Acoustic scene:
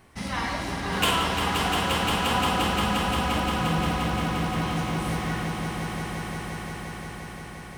cafe